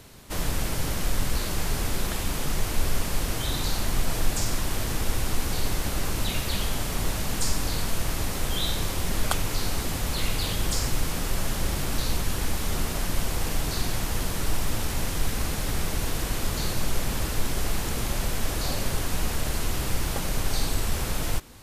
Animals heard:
Blue-headed Vireo, Eastern Chipmunk